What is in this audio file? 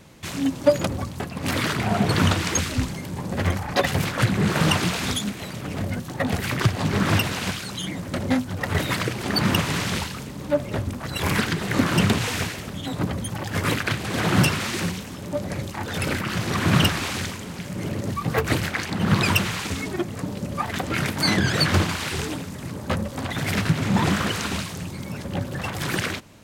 Kirkkovene, nopea soutu / Rowing boat, several, eight pairs of oars, so called churchboat, fast rowing, like rowing race
Kahdeksan airoparin kirkkovene, soutuvene. Kilpasoutua mukana.
Paikka/Place: Suomi / Finland / Vihti
Aika/Date: 03.09.1989
Boating, Field-Recording, Finland, Finnish-Broadcasting-Company, Rowboat, Soundfx, Soutuveneet, Suomi, Tehosteet, Veneily, Vesiliikenne, Yle, Yleisradio